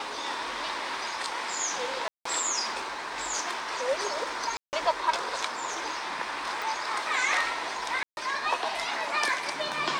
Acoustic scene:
park